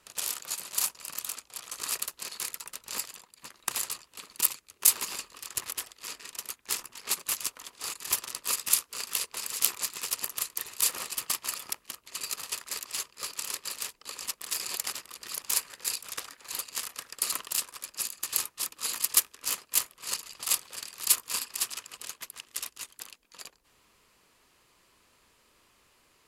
mySound Piramide Nil
Sounds from objects that are beloved to the participant pupils at the Piramide school, Ghent. The source of the sounds has to be guessed.
pencil-box, BE-Piramide